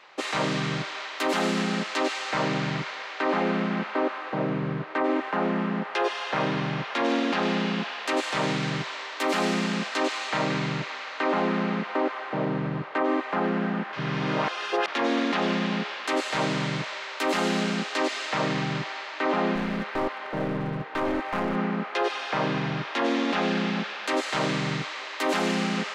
Some basic synth with filter and effect
Acid, Psychedelic, Experimental, Mental, TB-03